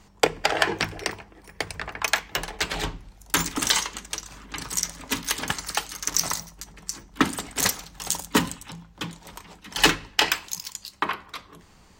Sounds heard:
door open close, keychain